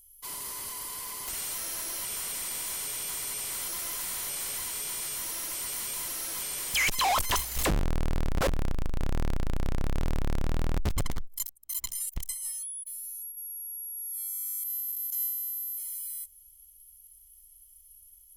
tmtr fdbk
The clip was created using a Synsonics "Terminator" guitar with a built-in amp by running the output to my sound card and sound card's output going into to a secondary jack intended for headphones on the guitar. It created an interesting metallic noise, almost like a ring mod... There is a segment where I was poking the guitar's amp circuit board with my fingers which creates lots of grumbling/squelchy noises... The guitar is kind of crappy, but it makes a pretty neat noise synth! :B
guitar, noise, synsonics, terminator, bending, feedback, circuit